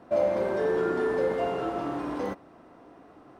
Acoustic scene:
subway station